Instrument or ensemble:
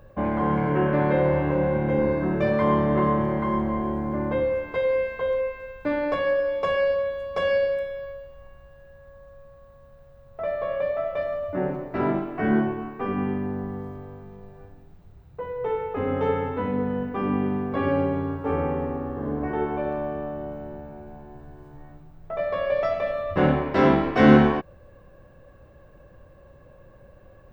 solo piano